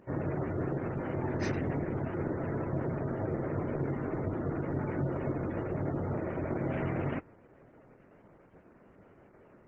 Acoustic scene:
elevator